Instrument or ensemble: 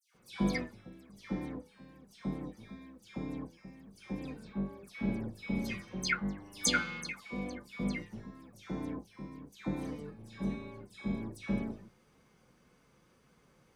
acoustic guitar